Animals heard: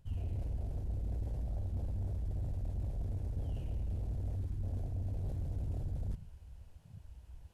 Veery